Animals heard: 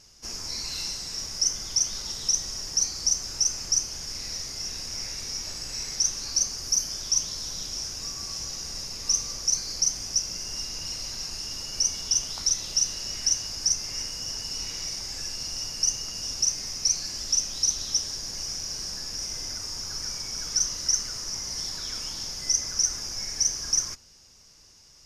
Black-faced Antthrush, Dusky-capped Greenlet, Gray Antbird, Hauxwell's Thrush, Screaming Piha, Thrush-like Wren, unidentified bird